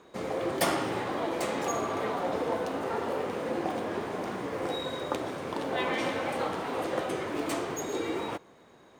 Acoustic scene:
subway station